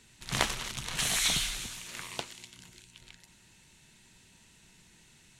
bag air release
failed pop from an air filled bag
air, bag, release, woosh